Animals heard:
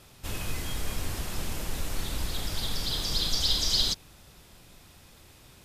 Hermit Thrush, Ovenbird